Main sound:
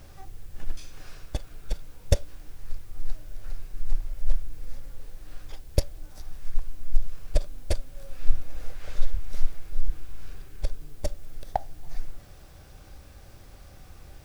mosquito